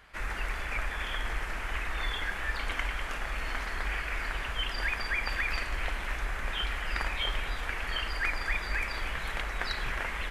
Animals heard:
Apapane